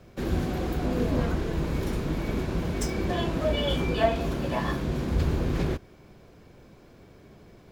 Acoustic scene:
subway